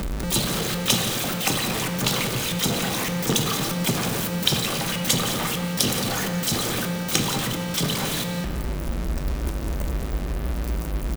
Footstep Water
Footsteps recorded in a school studio for a class project.
feet, foot, footstep, footsteps, step, steps, walk, walking